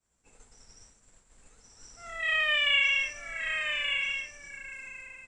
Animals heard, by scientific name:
Physalaemus albonotatus